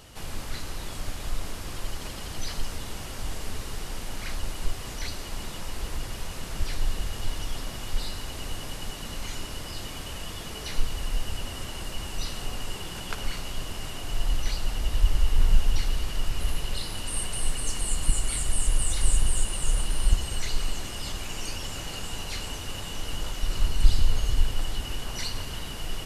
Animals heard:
Black-headed Saltator, Hoffmann's Woodpecker, White-eared Ground-Sparrow